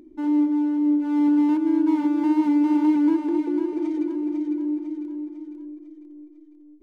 Freed-back - 9
Various flute-like sounds made by putting a mic into a tin can, and moving the speakers around it to get different notes. Ambient, good for meditation music and chill.